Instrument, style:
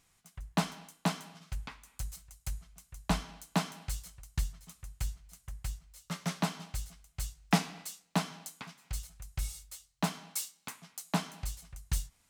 drum kit, funk